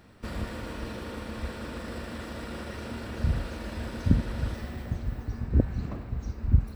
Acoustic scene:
residential area